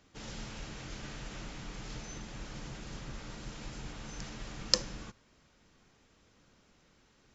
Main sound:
valve